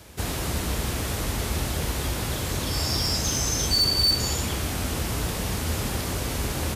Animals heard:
Black-throated Green Warbler, Blackburnian Warbler, Ovenbird